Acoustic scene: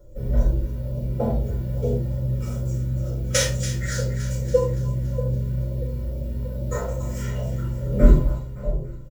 kitchen